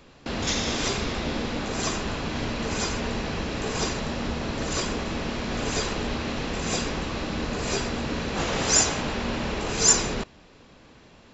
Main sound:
slide rail